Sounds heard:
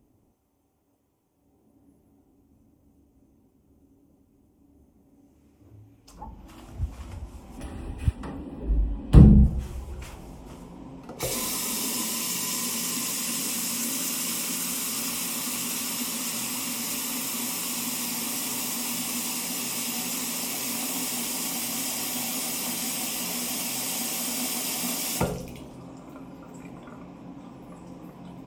door open close, footsteps, running water